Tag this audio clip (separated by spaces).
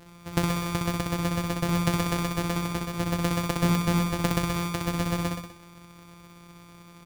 Soundscape World Dark Ethno Cinematic Drum Ambient Drums Music